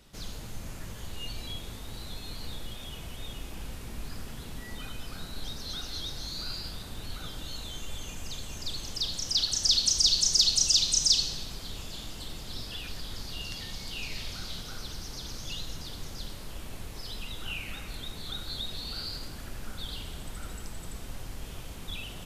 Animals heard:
American Crow, Black-and-white Warbler, Black-throated Blue Warbler, Blackpoll Warbler, Blue-headed Vireo, Eastern Wood pewee, Ovenbird, Red-eyed Vireo, Veery, Wood Thrush